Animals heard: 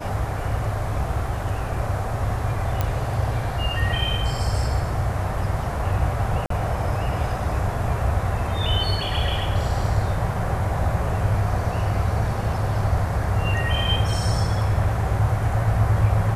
American Robin, Wood Thrush